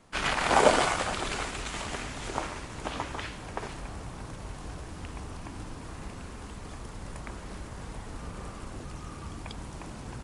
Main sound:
bicycle